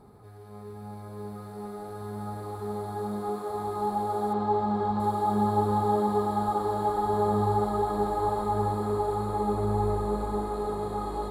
An ethereal sound made by processing a acoustic & synthetic sounds.